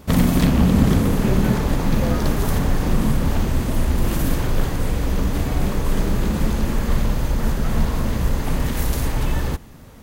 0045 Music and traffic street
Music from a shop with stopped cars in a small street. Welder in the background
20120116
welder, seoul, traffic, korea